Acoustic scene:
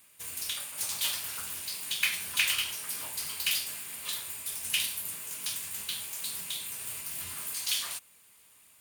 restroom